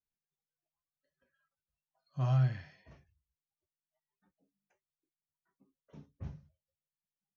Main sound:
sigh